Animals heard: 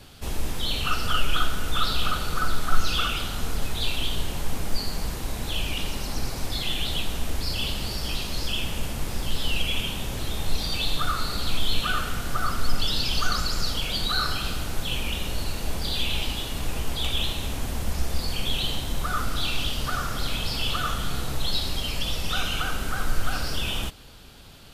American Crow, Black-throated Blue Warbler, Chimney Swift, Red-eyed Vireo